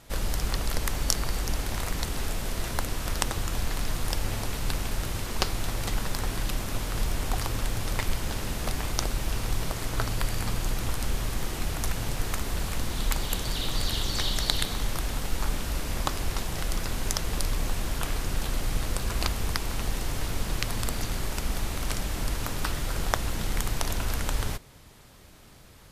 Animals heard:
Black-throated Green Warbler, Ovenbird